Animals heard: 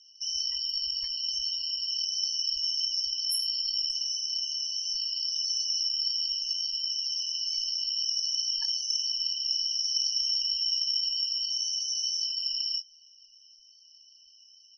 White-eared Ground-Sparrow